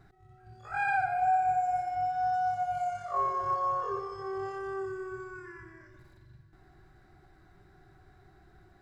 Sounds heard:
dog, domestic animals and pets, animal